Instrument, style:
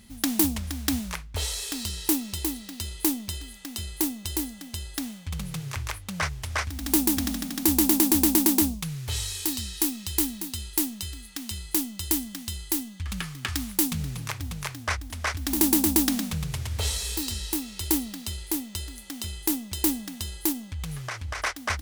drum kit, afrocuban